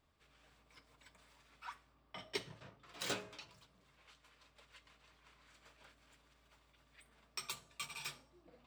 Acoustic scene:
kitchen